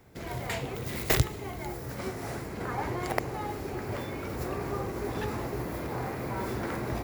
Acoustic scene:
crowded indoor